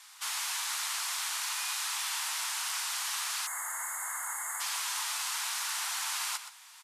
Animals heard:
Hermit Thrush